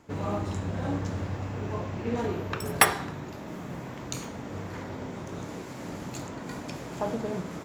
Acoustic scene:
restaurant